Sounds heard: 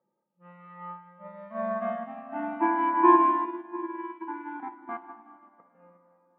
wind instrument and woodwind instrument, musical instrument, music